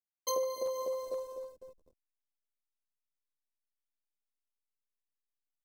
success bell
A success, win sound.
bonus, cartoon, bell, sparkle, game, win, success